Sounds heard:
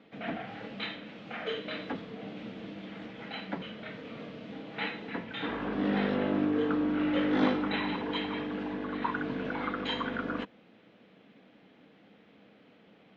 coffee machine, cutlery dishes, running water